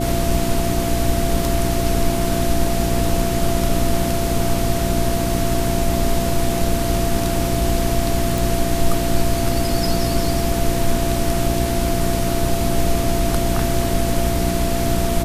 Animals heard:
Yellow-rumped Warbler